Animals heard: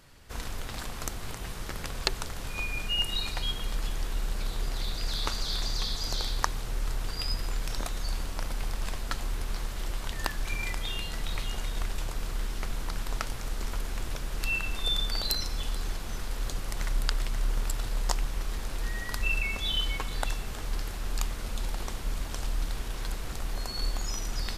Hermit Thrush, Ovenbird